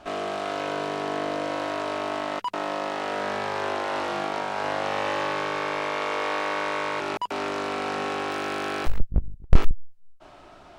noise radio, recorded from a radio scanner Icom, in Moscow.
radio, tuning, noise